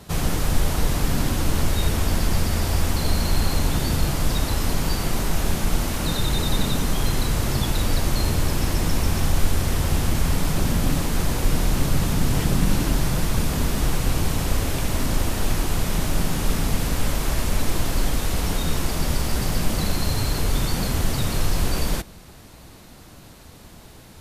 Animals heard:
Winter Wren